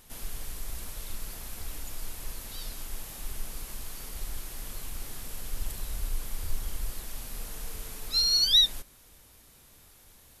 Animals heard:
Eurasian Skylark, Hawaii Amakihi